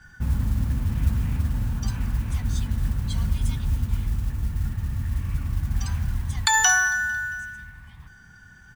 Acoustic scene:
car